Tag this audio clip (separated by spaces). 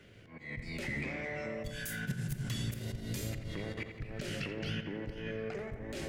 140 Backing Bass BPM Drums Guitar Jazz Loop Music Synth